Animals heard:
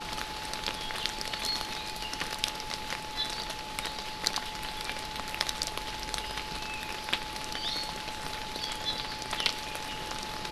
Iiwi